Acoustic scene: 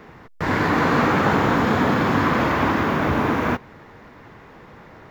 street